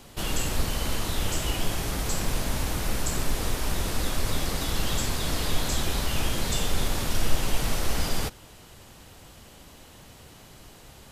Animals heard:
Black-throated Green Warbler, Ovenbird, Purple Finch